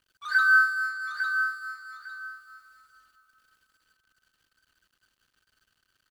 Start Sounds | Free Sound Effects